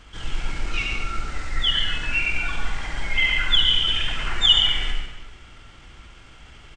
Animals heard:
Apapane